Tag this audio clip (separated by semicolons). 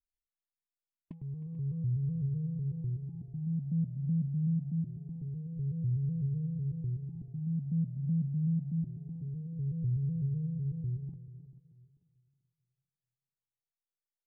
ambience; atmosphere; city; dark; electronic; music; processed; pulse; rhythmic; sci-fi; space; synth